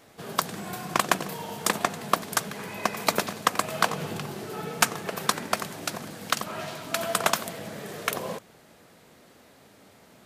Rain2 FS
Short urban field-recording in Raval district of Barcelona at 11pm on a rainy evening. Recorded with an IPhone from a first floor balcony. Rain drops and people in the background.